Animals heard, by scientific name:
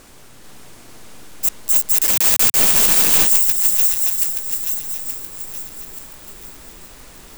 Phaneroptera falcata